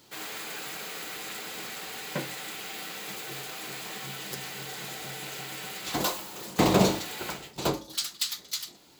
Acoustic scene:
kitchen